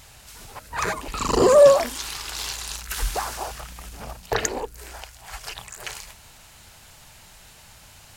20180429 Squeezing a big, wet sponge
gurgle, monster, onesoundperday2018, slime, sponge, squash, vocal-like, water, wet